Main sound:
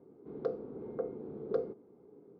valve